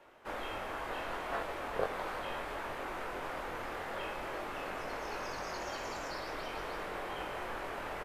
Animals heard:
American Robin, Nashville Warbler, Northern Parula